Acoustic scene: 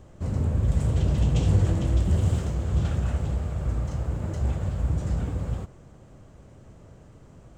bus